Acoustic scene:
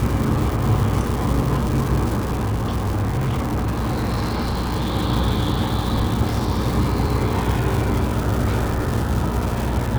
residential area